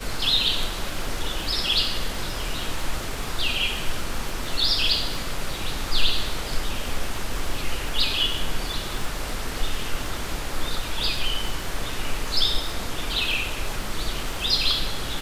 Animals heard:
Red-eyed Vireo